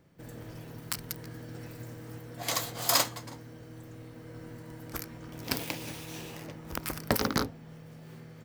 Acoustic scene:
kitchen